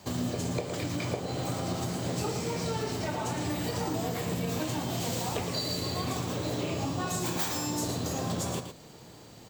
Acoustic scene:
restaurant